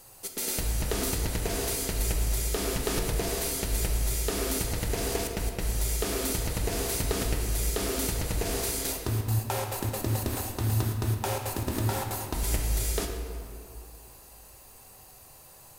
vst slicex combination recording with edison vst + pitch in real time.
Sampling/cut final with soundforge 7
beat, beats, breakbeat, breakbeats, drum, drum-loop, drums, jungle, loop, loops, quantized